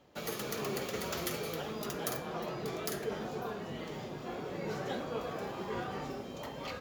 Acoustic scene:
cafe